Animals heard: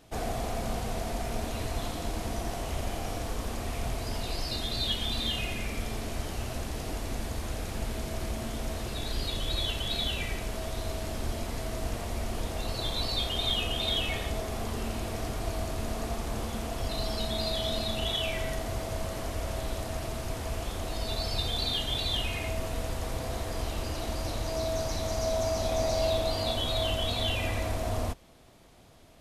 Ovenbird, Veery